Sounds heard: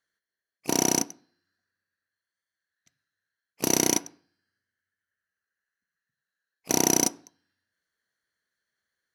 tools